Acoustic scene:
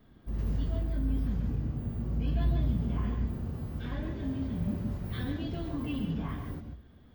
bus